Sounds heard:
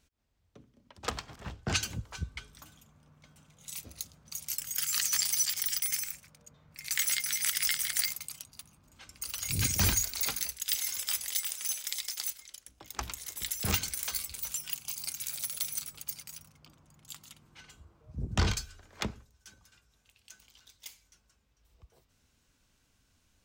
keychain, window open close